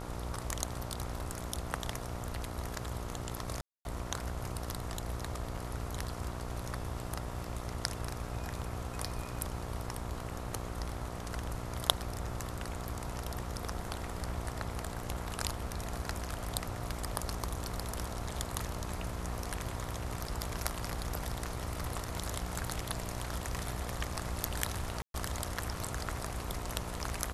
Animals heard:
Blue Jay